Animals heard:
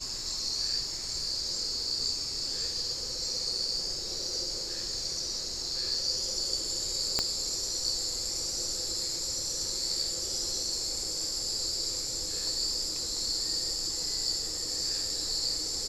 Amazonian Pygmy-Owl, Black-faced Antthrush